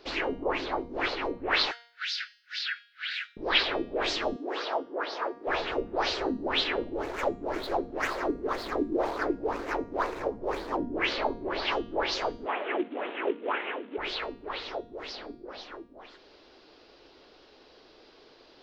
Noise Cache 3
Another weird sound made by "wah wah-ing" and echoing Audacity's noise choices.
weird, psychic, bass, noise, water, space